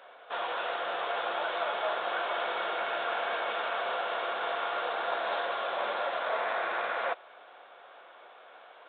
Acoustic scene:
subway